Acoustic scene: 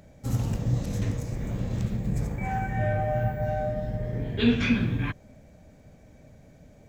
elevator